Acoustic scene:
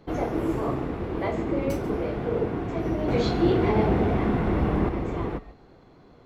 subway